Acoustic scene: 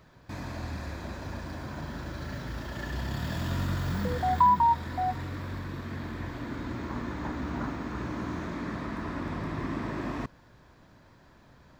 residential area